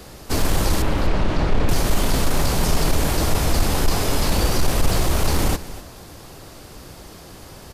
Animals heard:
Black-throated Green Warbler, Eastern Chipmunk